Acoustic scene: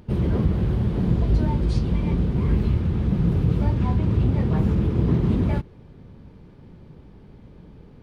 subway